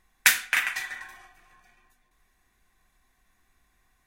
Can rolling
beer, can, empty, rolling, thrown